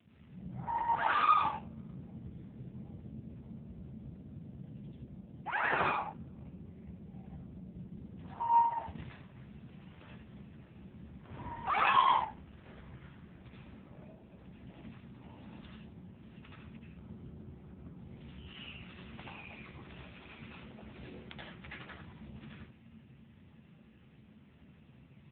Swan Signet Honk and Rustle
The swans were fairly active again at the Newport Wetlands. Unfortunately the air traffic was ridiculous. Nice to get up close to a swan making noises though.
animal, birds, field-recording, locationrecording, nature, swan